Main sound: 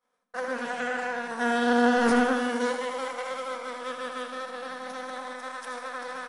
insect buzz